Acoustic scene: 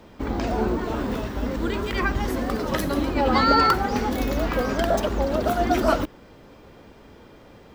park